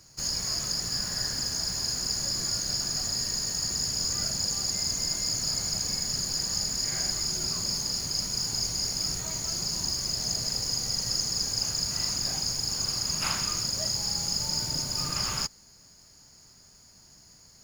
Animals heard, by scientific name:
Loxoblemmus arietulus